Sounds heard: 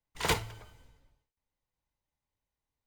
telephone, alarm